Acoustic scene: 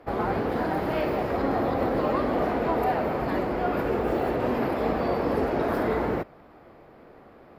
crowded indoor